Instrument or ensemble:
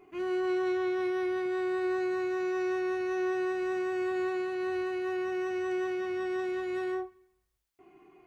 cello